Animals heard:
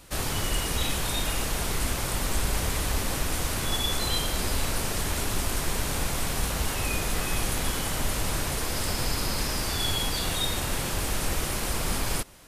Hermit Thrush, Orange-crowned Warbler